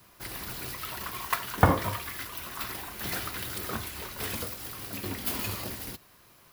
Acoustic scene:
kitchen